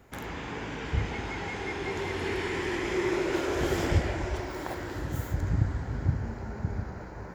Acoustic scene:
street